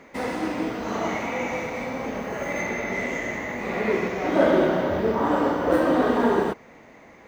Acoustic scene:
subway station